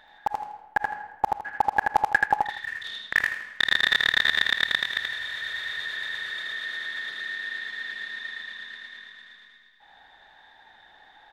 EMBOULE sadia 2015 2016 CRAZYCLOCK
I first created a sound, then added reverb and integrated echo for more resonance and an alternation of accelerating and slowdown tempo with a fade at the end.
Resonance, Echo